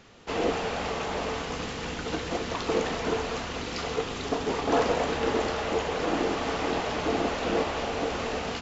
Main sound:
pump